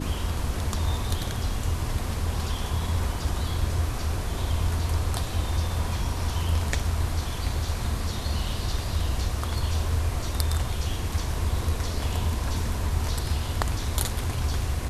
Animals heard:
Black-capped Chickadee, Red-eyed Vireo